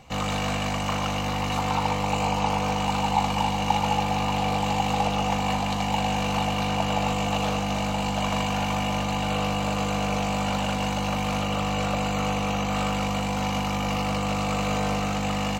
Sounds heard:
coffee machine